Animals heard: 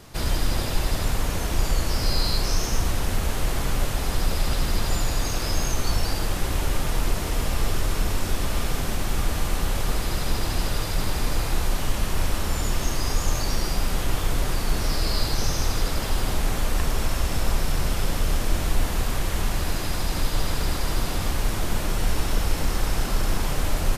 Black-throated Blue Warbler, Brown Creeper, Dark-eyed Junco